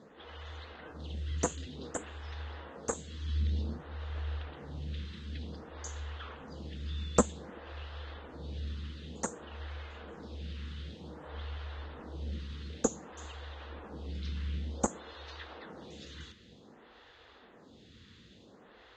Very close Robin chirping. In background: a passing train, an airplain, other birds, distant bangs... Recorded near Embalse del Retortillo (Sevilla province, S Spain) using a mid-side setup (Sennheiser MKH60 + MKH30 inside Rycote), Shure FP24 preamp, PCM M10 recorder. Decoded to MS stereo with free Voxengo VST plugin
ambiance, birds, field-recording, mediterranen-forest, mid-side